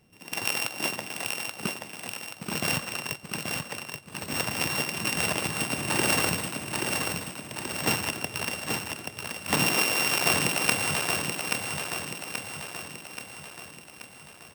Various sounds of a paper bag being moved and crumpled for you to chop up and use.
paper, crumple, scrunch, bag, rustle, crunch